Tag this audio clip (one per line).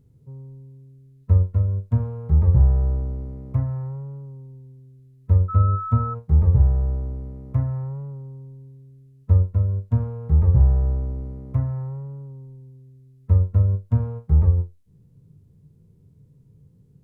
bass-loop
bassloop